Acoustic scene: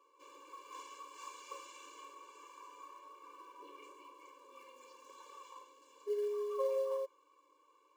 elevator